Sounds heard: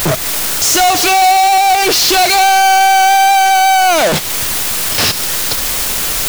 yell, shout, human voice